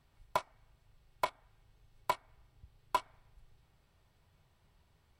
Hitting a mid-size tree trunk with a foot-long, 2" diameter portion of a tree branch. Unprocessed.